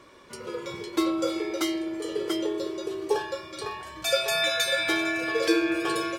BreitenfeldCH120724 CA
Close-range atmo of the little swiss mountain village of Breitenfeld. The cows have come down from pasture and are standing at the gated bridge to the village, waiting to be let in to be milked.
Recorded with a Zoom H2 at 90° dispersion.
alpine, close-range